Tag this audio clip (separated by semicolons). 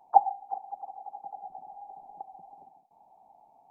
ice; field-recording; cold; winter; lake; chill; skid; crack